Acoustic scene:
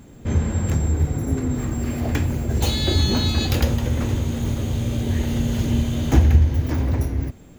bus